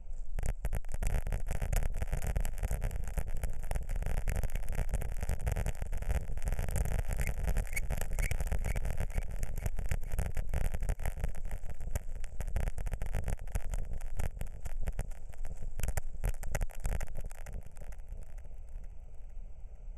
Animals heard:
Spotted Sandpiper